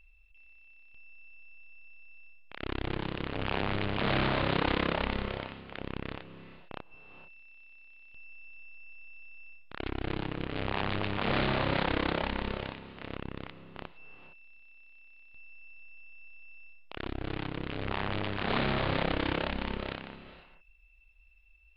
wierd render
I got this strange sound when i rendered a video a wile ago. I have no idea what caused it.
weird, humming, thrill, scary, sinister